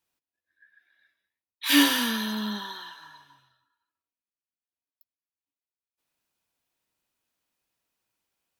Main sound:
sigh